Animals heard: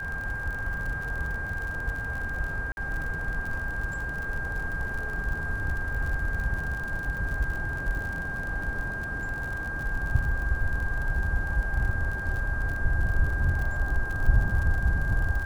unidentified bird